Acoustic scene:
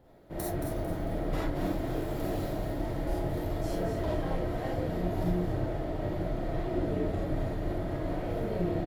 elevator